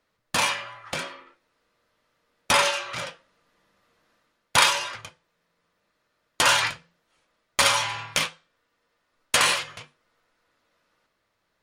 Dropped Metal Sheet
Metal sheet hitting floor and bouncing a little. Actually used a cookie sheet and hit it with skillet.